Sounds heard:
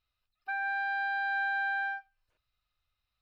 wind instrument and woodwind instrument, musical instrument, music